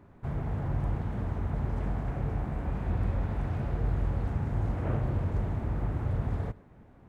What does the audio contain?
Hamburg City Harbour #3
Sounds of the busy Hamburg harbour at night as heard from across the Elbe river, general noise, sounds of container cranes and transporters with their specific siren sounds can be heard from time to time. wind noises of the nearby buildings increase over the duration of the recording.
blends well with the other 2 recordings of the "Hamburg City Harbour" pack.